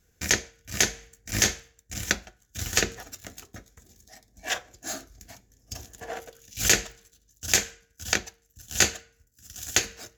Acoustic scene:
kitchen